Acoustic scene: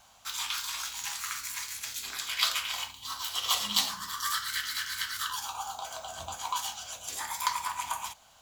restroom